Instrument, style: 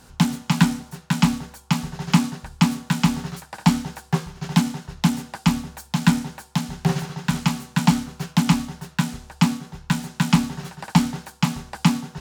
drum kit, neworleans